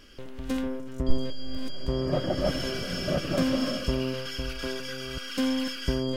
2-bar loop that combines an elastic electronic rhythmic bit with a
metallic ringing made from processing a bicycle bell field-recording;
made with Adobe Audition